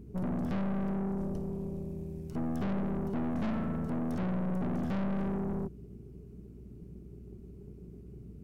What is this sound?
I just recerded a few notes, don't even ask for permissions etc..! Just use it, if you think it's pleasant or usefull ;)
To record it i used a samson c03 usb condenser mic.